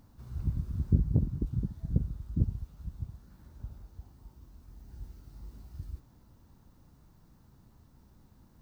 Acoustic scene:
residential area